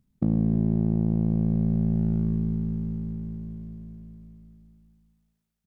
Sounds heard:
bass guitar, guitar, plucked string instrument, musical instrument, music